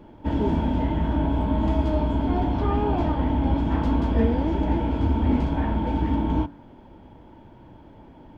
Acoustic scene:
subway